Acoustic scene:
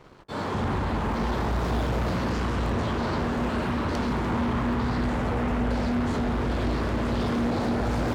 street